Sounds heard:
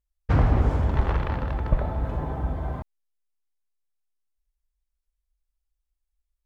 fireworks, explosion